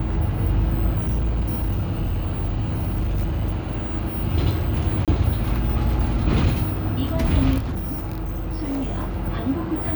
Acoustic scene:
bus